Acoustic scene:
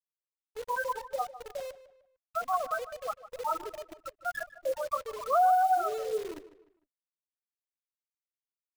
cafe